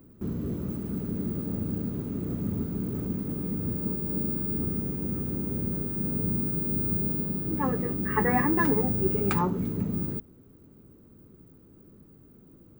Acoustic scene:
car